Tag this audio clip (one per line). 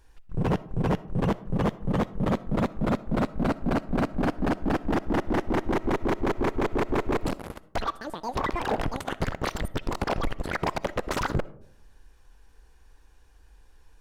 just-plain-mental
core
bending
rythmic-distortion
coleco
experimental
glitch
murderbreak
circuit-bent